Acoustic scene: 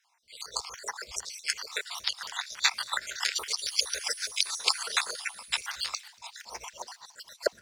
restroom